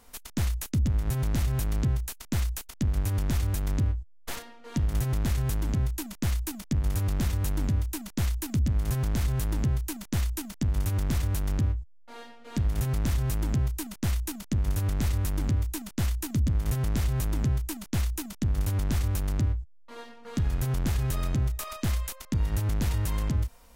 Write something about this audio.
8-bit ElectroHouse
8-Bit/Nintendo inspired electrohouse track. Ableton Live, with the free VST's: Toad and Peach.